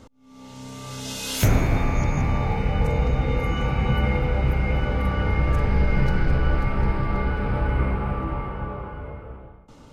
VM AE Stab 5 Full
action, ominous, stab, synth